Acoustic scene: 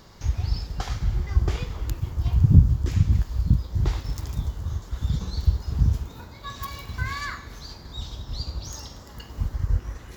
park